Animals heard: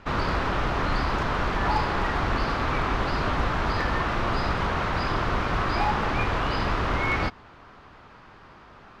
Yellow-backed Oriole